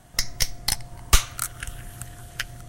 Opening a pop can, recorded with mini-disc.